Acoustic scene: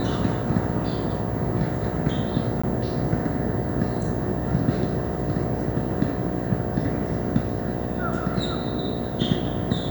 park